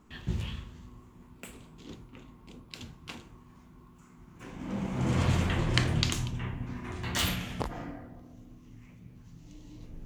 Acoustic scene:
elevator